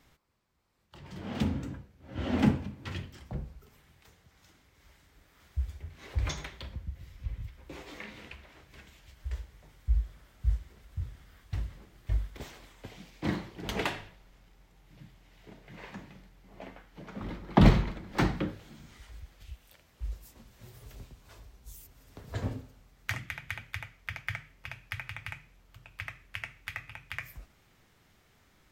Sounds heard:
footsteps, keyboard typing, wardrobe drawer open close, window open close